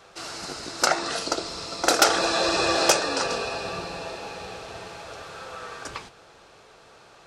Tube at the bank drive through recorded with DS-40.
air, field-recording, pneumatic, tube